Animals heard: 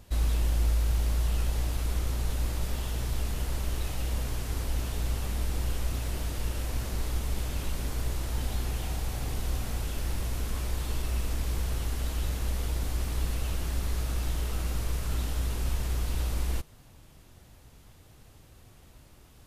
Red-eyed Vireo